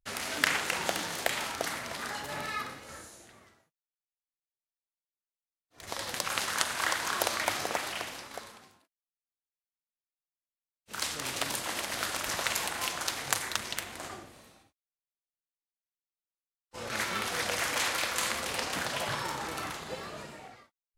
190627 clapping crowd a scatter of applause
crowds with fewer clapping
clapping, applaud, applause